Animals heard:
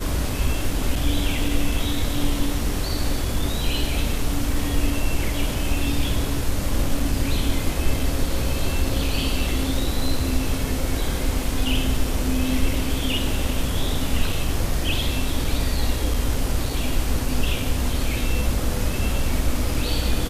Eastern Wood pewee, Red-breasted Nuthatch, Red-eyed Vireo